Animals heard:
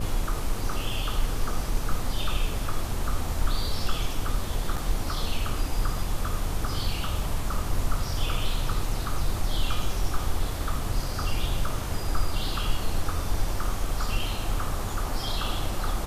Black-capped Chickadee, Black-throated Green Warbler, Eastern Chipmunk, Ovenbird, Red-eyed Vireo